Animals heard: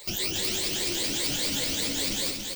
Black-capped Chickadee